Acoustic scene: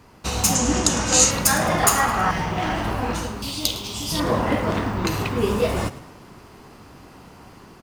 restaurant